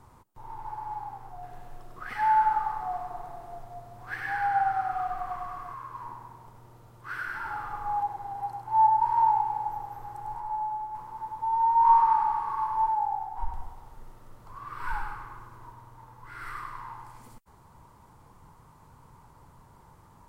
night wind
The sound of some wind ambience.
Created by recording and layering multiple recordings of myself whistling and blowing in different patterns. Added an echo and reverb.
ambience, forest, nature, night, wind